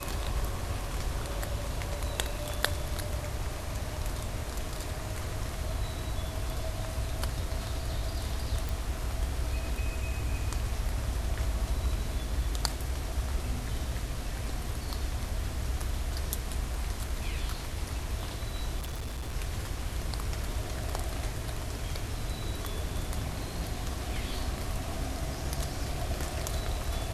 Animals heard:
Black-capped Chickadee, Gray Catbird, Ovenbird, Tufted Titmouse